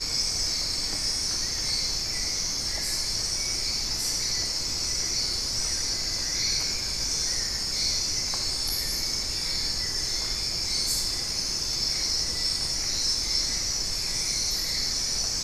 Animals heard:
Ringed Woodpecker, unidentified bird